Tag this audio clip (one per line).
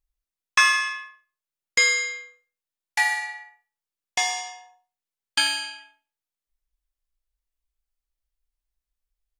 hard
sword
bright
clank
brutal
unique
hit
metalic